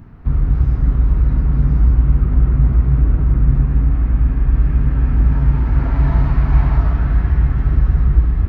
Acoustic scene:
car